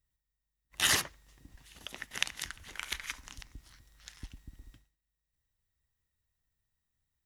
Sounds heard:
crumpling and crinkling, tearing